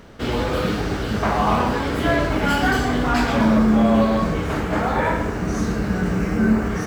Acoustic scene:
restaurant